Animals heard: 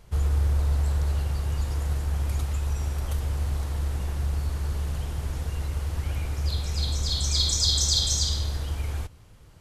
Ovenbird, unidentified bird